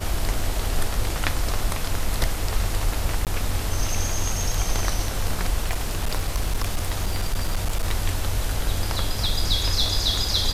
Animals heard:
Black-throated Green Warbler, Downy Woodpecker, Ovenbird